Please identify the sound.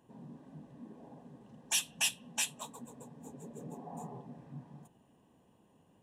Barking Squirrel in the City
A very chatty squirrel in my backyard (apartment building backyard, surrounded by other buildings, cement ground, nearby street) in Los Angeles is trying to warn me and my cat to stay away from him.
He chirps, barks, shakes his tail at us and about half way through the recording does some angry threatening barks (after I dropped something... I cut that out).